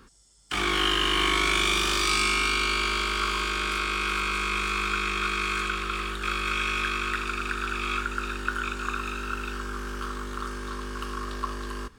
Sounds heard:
coffee machine